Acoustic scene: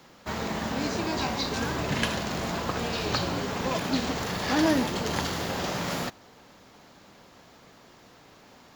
residential area